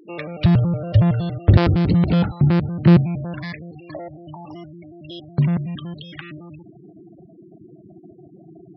Digital error in music transmission
Digital clock error through S/PDIF port of M-Audio 1814 sound card. Very common.
Error, Failure, Digital, Fail, Interruption, Bug, Loss, SPDIF